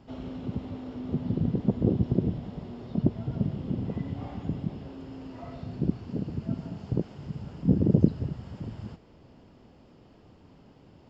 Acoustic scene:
street